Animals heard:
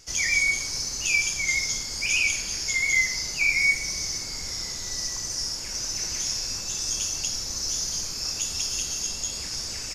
Black-faced Antthrush, Buff-breasted Wren, Hauxwell's Thrush, Thrush-like Wren, unidentified bird